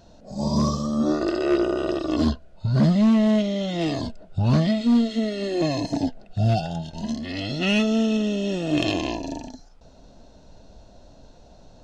The throaty sound of a creature! It's how she got my voice after applying some filters.
horror, creature, sci-fi